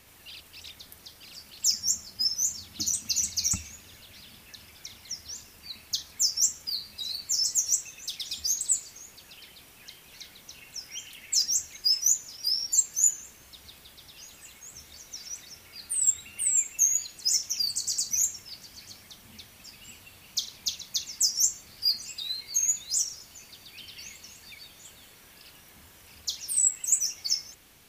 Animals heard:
Amethyst Sunbird, White-browed Sparrow-Weaver